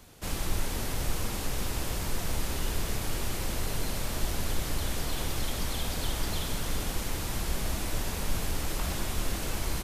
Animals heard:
Ovenbird